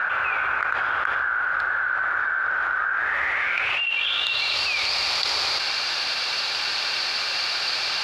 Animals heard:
American Crow, Baltimore Oriole